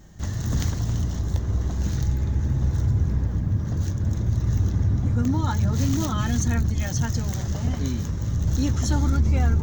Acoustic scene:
car